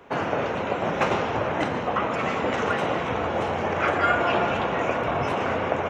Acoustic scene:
subway station